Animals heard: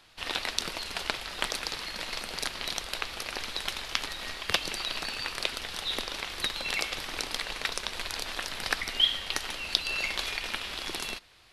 Apapane, Iiwi